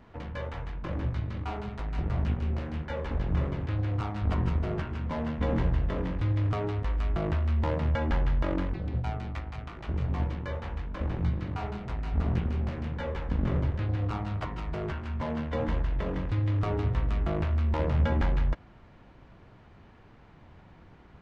There's a Japanese kodo drum added in there somewhere too.